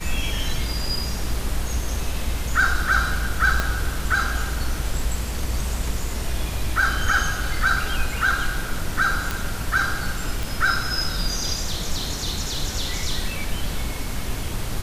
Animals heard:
American Crow, Black-capped Chickadee, Black-throated Green Warbler, Hermit Thrush, Ovenbird, Swainson's Thrush, Unknown